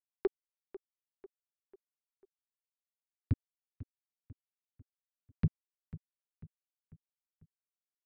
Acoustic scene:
elevator